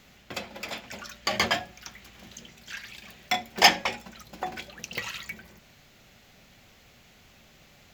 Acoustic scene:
kitchen